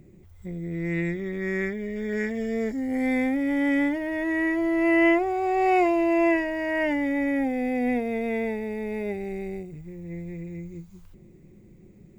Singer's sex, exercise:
male, scales